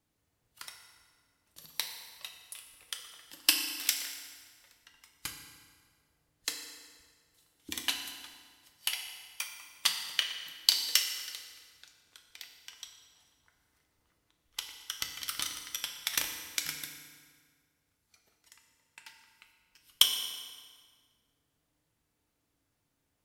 white cane 3
I am assembling and Disassembling my white cane. It consists of five little ovens which needs to be put together when I want to use it.
assembling, blind, oven, white-cane